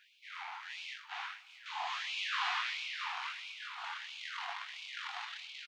Sound of squeezed gym plastic ball